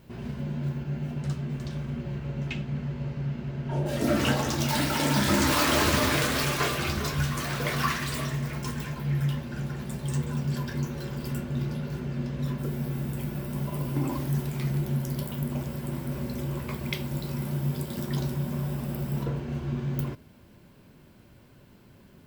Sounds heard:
running water, toilet flushing